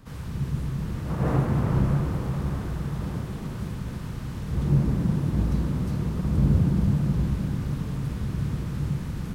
Distant Thunder
Stereo recording in a farm on iPhone SE with Zoom iQ5 and HandyRec. App.
ambience, farm, field-recording, hong-kong, nature, thunder